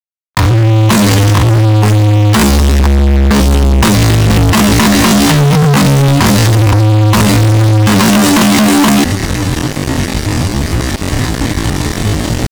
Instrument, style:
drum kit, rock